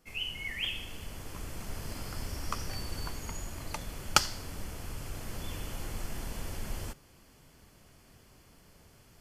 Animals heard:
Black-throated Green Warbler, Blue-headed Vireo, Rose-breasted Grosbeak